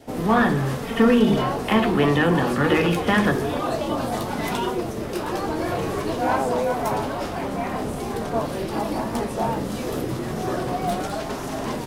dmv - 'now serving'
Waiting in line at the Department of Motor Vehicles endlessly waiting for my number to be called. Recorded on Zoom H1
NOTE: All of my sounds can be used for whatever purpose you want. It if makes you a millionaire, that's great!
waiting, department, motor, dmv, vehicles, que, new, york, city, line, brooklyn